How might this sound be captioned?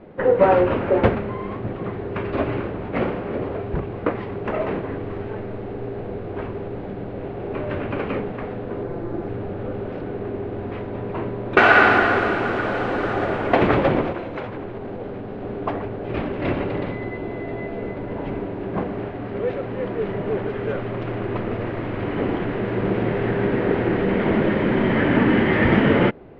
Suburban train arrives & departs, small train station, people leaving & entering the train XY mics
Suburban train arrives & departs from small platform/station located in Moscow area, surrounded by forest.
arrival, departure, passengers, platform, railroad, railway, Russia, Russian, station, suburban-train, train, trains